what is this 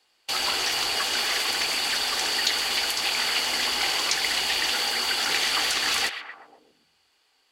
a full shower with nice quality
shower, water